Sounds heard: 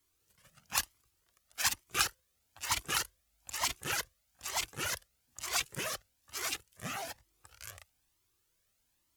zipper (clothing), domestic sounds and home sounds